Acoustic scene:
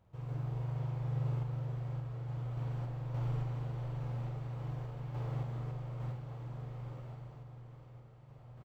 elevator